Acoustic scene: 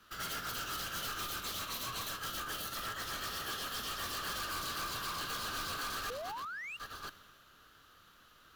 restroom